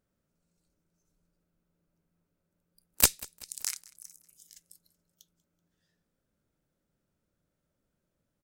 wood break small 1
Small batch of popsicle sticks being broken.
wood-snap, popsicle, break, breaking-sticks, snap, sticks, breaking-wood, wood